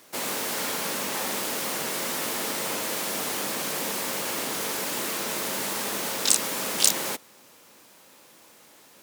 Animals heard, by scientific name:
Chorthippus brunneus